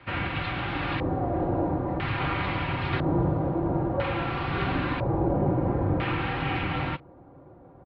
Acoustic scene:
subway station